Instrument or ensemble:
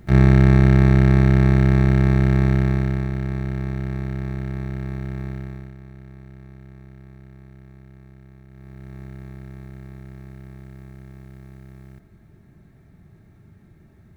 clavisynth